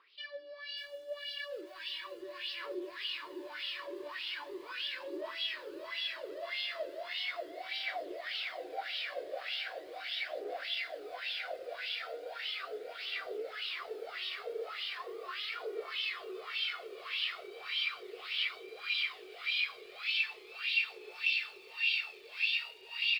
Som feito a partir de uma circuito com chip40106, ldr, resistor, capacitor, jack e switch.